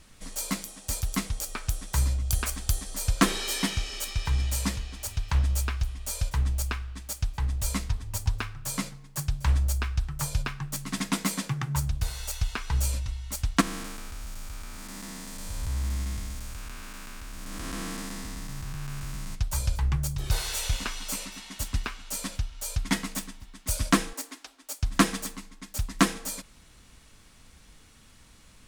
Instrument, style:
drum kit, jazz